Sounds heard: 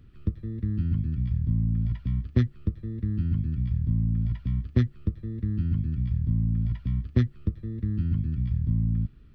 bass guitar, guitar, plucked string instrument, musical instrument, music